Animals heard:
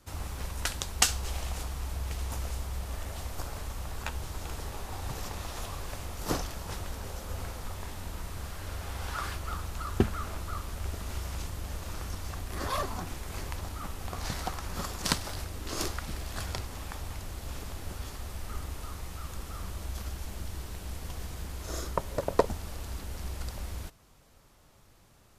American Crow